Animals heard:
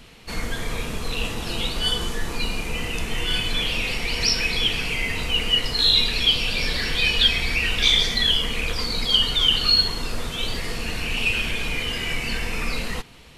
Apapane, Hawaii Amakihi, Red-billed Leiothrix